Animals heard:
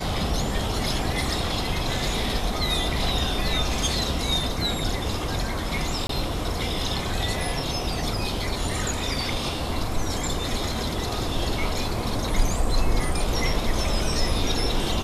unidentified bird